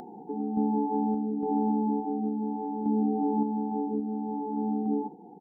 Imperfect Loops 11 (pythagorean tuning)
Cool Loop made with our BeeOne software.
For Attributon use: "made with HSE BeeOne"
Request more specific loops (PM or e-mail)
ambient, electronic, experimental, loop, pythagorean, sweet